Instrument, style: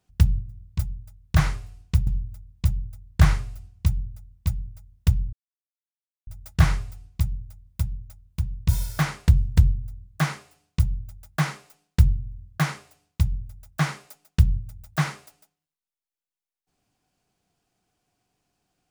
drum kit, rock